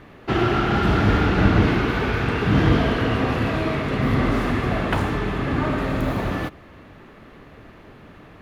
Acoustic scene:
subway station